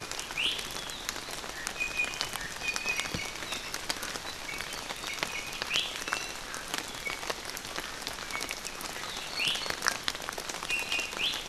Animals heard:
Iiwi